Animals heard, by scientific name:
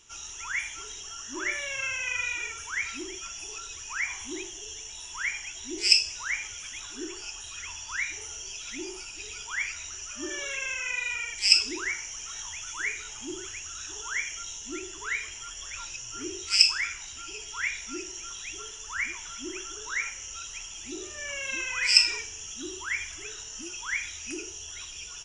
Boana raniceps, Dendropsophus minutus, Leptodactylus fuscus, Leptodactylus labyrinthicus, Physalaemus albonotatus